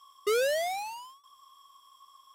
8-bit boing
A simple 8-bit sounding "boing" you might hear in something like a Mario game.
I used Audacity to create and edit a Square Chirp.
boing, 8-bit, square-chirp, audacity